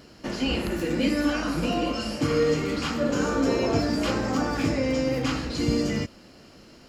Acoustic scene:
cafe